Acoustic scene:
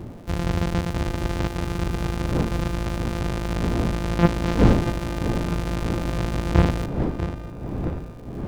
car